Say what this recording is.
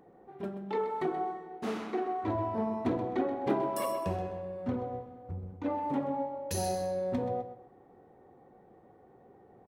Funny music (orchestra)
Here a background music made with Fl Studio 20 with these VST:
LABS spitfire audio (free)
VOC2 (free too)
Enjoy!